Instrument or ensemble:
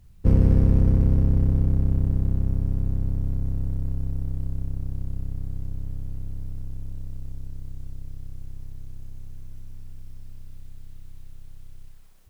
fm piano